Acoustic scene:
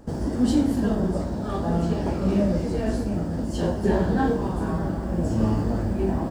cafe